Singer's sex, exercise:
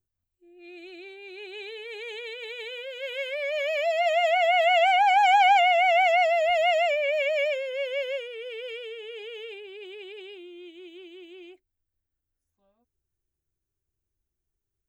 female, scales